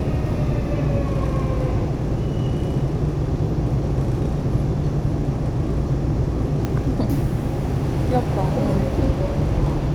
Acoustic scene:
subway